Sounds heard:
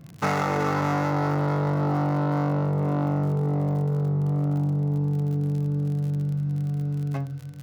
guitar, plucked string instrument, musical instrument, music